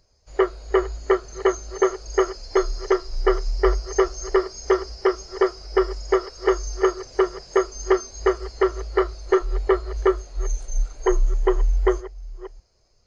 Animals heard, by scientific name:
Boana faber